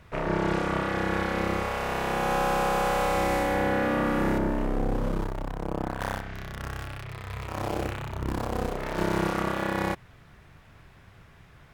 A biggle sound for urrz. Yr urrz. A biggle crunchy soul smeltin bass cronk for yr urrz.